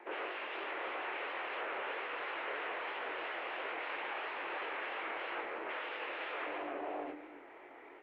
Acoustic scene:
cafe